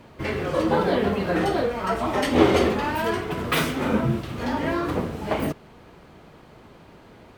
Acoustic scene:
restaurant